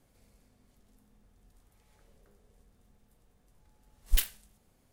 Slpash Water on ground
Light water slpash on hard ground. Can be use like a gusty blood slpash.
blood, foley, water